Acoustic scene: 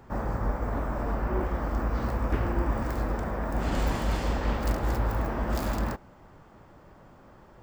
residential area